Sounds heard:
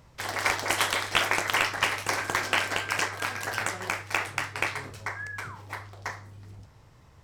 cheering, human group actions